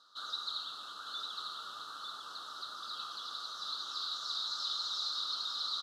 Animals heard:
American Crow, Ovenbird, Red-eyed Vireo